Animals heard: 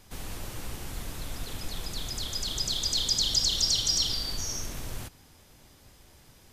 Black-throated Green Warbler, Ovenbird